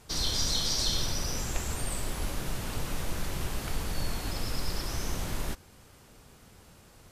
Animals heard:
Black-throated Blue Warbler, Blackburnian Warbler, Ovenbird